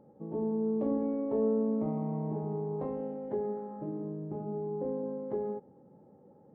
Dark loops 205 octave piano without melody long loop 60 bpm
This sound can be combined with other sounds in the pack. Otherwise, it is well usable up to 60 bpm.
loops, bass, 60, 60bpm, loop, dark, bpm, piano